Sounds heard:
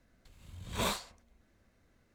hiss